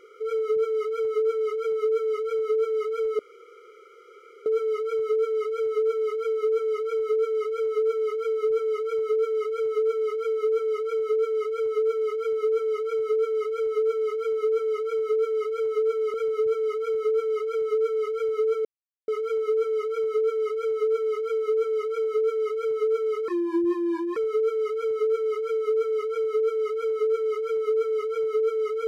Processing 440 Hz tones generated in Audacity. Used Wah-wah, that's all I can remember. Then, made 2 different channels (L/R)